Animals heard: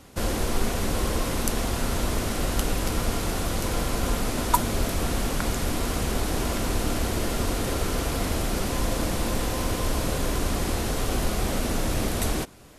Canada Goose